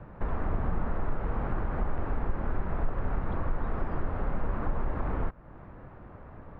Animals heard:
Hawaii Amakihi